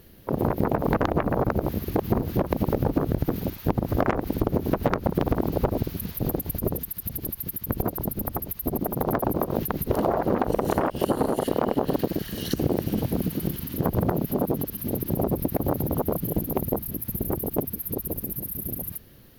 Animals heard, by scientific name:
Anabrus simplex